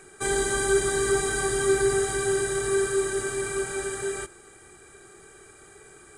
LAYERS 021 - N-Dimensional Parallel Space-80
LAYERS 021 - N-Dimensional Parallel Space is an extensive multisample packages where all the keys of the keyboard were sampled totalling 128 samples. Also normalisation was applied to each sample. I layered the following: a pad from NI Absynth, a high frequency resonance from NI FM8, a soundscape from NI Kontakt and a synth from Camel Alchemy. All sounds were self created and convoluted in several way (separately and mixed down). The result is a cinematic soundscape from out space. Very suitable for soundtracks or installations.
cinematic, divine, multisample, pad, soundscape, space